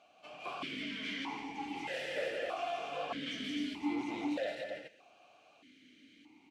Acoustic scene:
restaurant